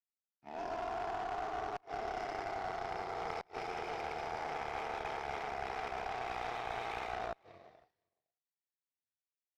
Beast roar
The sound of a very, very upset thing. Made by slowing down my own voice in Audacity, and doubling it up to make it sound demonic.